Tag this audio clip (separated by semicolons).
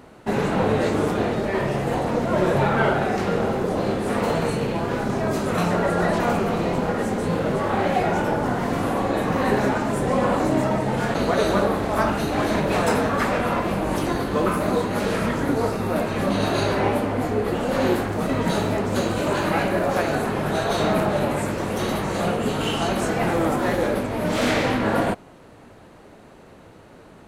Ambiance; Conversation; Crowded; Enjoyment; OWI; People; Public; Restaurant; Talking